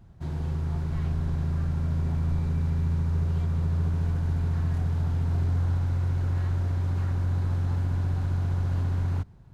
Thailand passenger commuter train open air on board thai chatter walla start stop travelling various, facing door for balanced track movement and loud engine10
Thailand passenger commuter train open air on board thai chatter walla start stop travelling various, facing door for balanced track movement and loud engine
chatter, passenger, walla, commuter, field-recording, onboard, Thailand, open-air, train